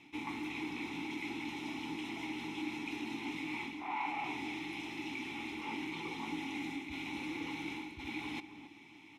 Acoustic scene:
restroom